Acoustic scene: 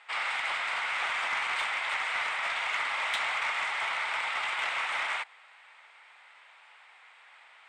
street